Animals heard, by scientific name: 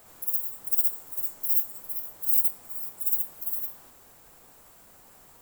Pholidoptera griseoaptera